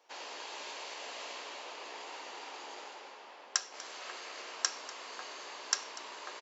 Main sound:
valve